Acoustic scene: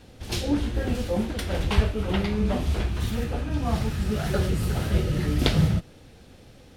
subway